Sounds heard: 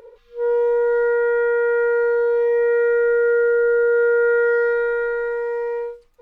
wind instrument and woodwind instrument, musical instrument, music